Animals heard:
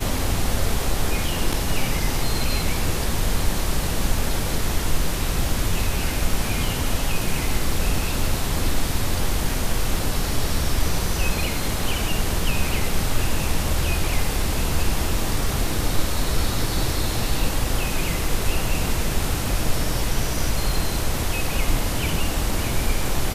American Robin, Black-throated Green Warbler, Ovenbird